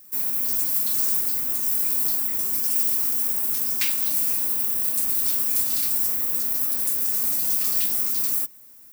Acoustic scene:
restroom